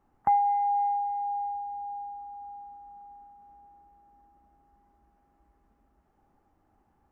Crystal glass tapped with soft object